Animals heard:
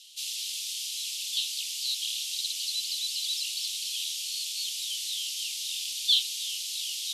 Eurasian Skylark, Hawaii Amakihi